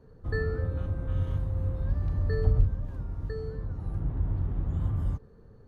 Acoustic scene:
car